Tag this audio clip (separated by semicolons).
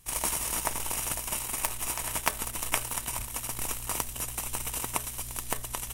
Water; sizzle; heat; steam; hiss